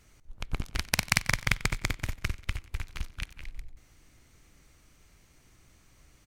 Twisting a child safety cap on a pill bottle for a fat, stuttered click. Nice bottom end that could be accentuated.
bottle, child, MTC500-M002-s13, pill, plastic, ratchet, safety, top